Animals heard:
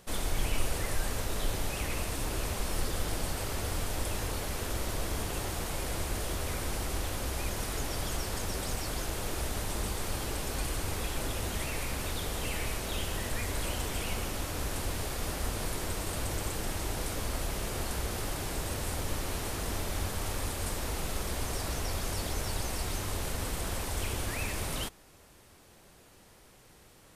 Black-headed Grosbeak, Hermit Warbler